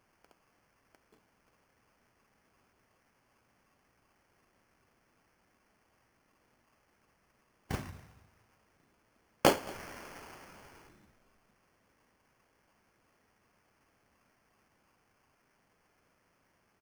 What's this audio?
Fireworks directly overhead recorded with laptop and USB microphone.